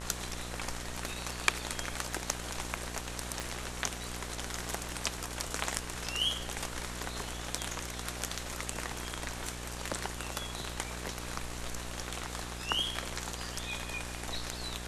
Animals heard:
Apapane, Iiwi